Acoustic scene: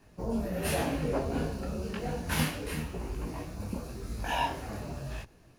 restaurant